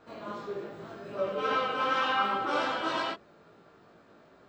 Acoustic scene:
subway station